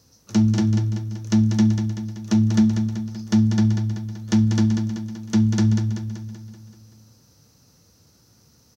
WINDOW1 Guitar2
A collection of samples/loops intended for personal and commercial music production. For use
All compositions where written and performed by
Chris S. Bacon on Home Sick Recordings. Take things, shake things, make things.
drum-beat, drums, whistle, looping, loops, harmony, vocal-loops, sounds, acapella, guitar, percussion, loop, melody, indie, bass, free, piano, beat, voice